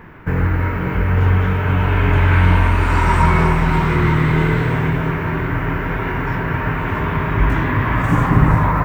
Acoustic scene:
street